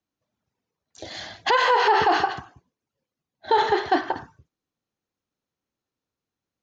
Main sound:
laughter